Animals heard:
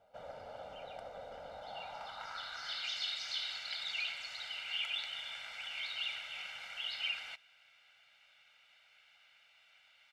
Ovenbird, Red-eyed Vireo, Scarlet Tanager